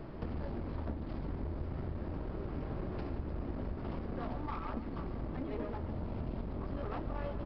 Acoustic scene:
bus